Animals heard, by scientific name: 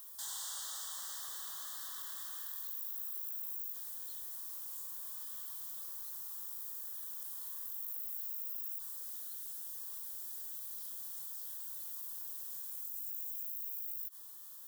Metaplastes ornatus